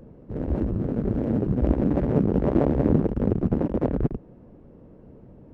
Watery Grainy
Swelling granulated breath sound. Filter applied to sound like underwater.
breath, dark, filter, grain, long, underwater